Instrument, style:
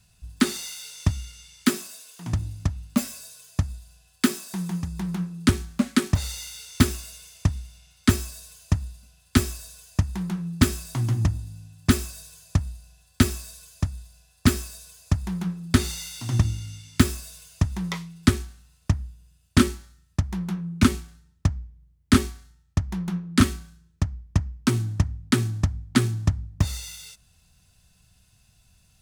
drum kit, rock